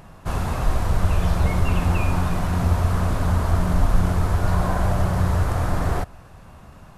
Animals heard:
Baltimore Oriole